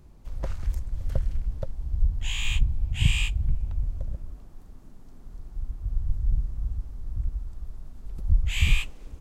Recording on the side of a mountain in the Alps
alps, nature, field-recording